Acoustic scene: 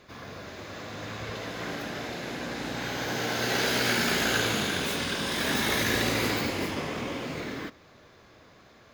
residential area